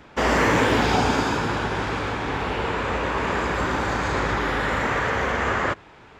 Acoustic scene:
street